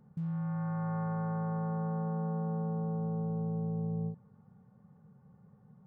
Created in Csound. Combination of FM sweep and pluck opcode a 5th apart.